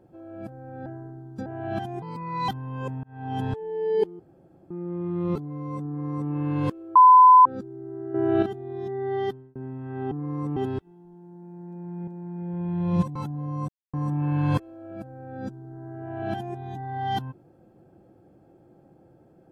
A slow but upbeat and reversed guitar loop I created while testing a software called Sooper Looper. The guitar sound was created with Apple Soundtrack.
ambient, loop, reverse, digital, happy, guitar